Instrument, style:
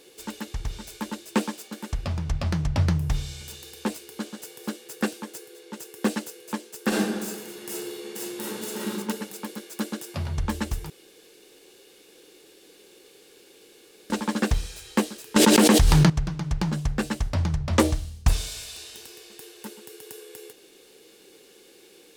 drum kit, jazz